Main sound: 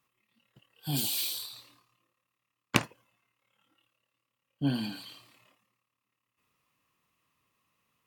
sigh